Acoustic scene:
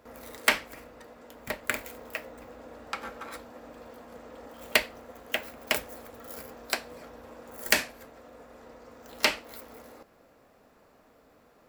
kitchen